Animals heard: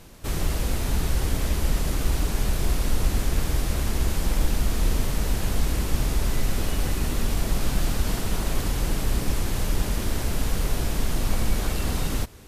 Hermit Thrush